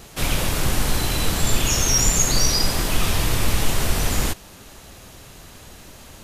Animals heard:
Black-capped Chickadee, Blackburnian Warbler, Blue-headed Vireo, Brown Creeper, Red-eyed Vireo